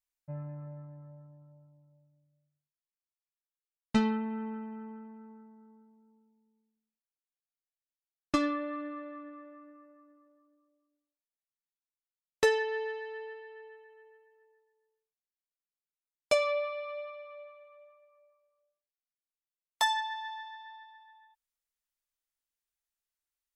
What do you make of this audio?
The Electric Harp was made popular in the late seventies by a swiss musician named
Andreas Vollenweider. The Harp,he is playing,is unique and was built by him and his father. I tried to create this unique sound with my Waldorf Blofeld . And I sampled it with Roland Fantom,using Chorus and Pan.
Harp, Plucked